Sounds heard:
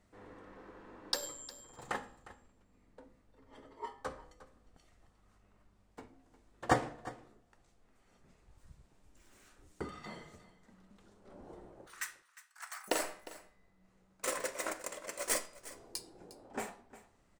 cutlery dishes, microwave, wardrobe drawer open close